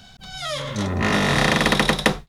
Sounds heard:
cupboard open or close, door, domestic sounds and home sounds